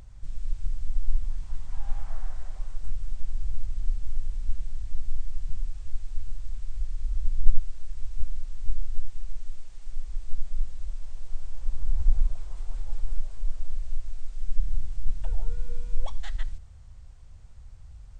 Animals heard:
Hawaiian Petrel